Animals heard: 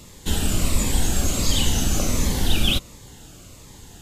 Black-and-white Warbler, Red-eyed Vireo